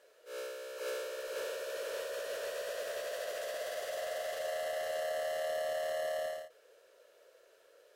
Starting Protocol Effect 02
Starting protocol unknown machine faster version
Thank you for the effort.
computer, effect, game, machine, original, sample, sound, unknown